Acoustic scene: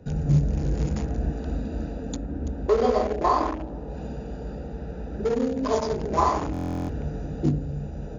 elevator